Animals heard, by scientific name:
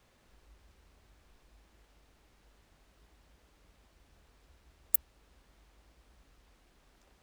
Poecilimon ornatus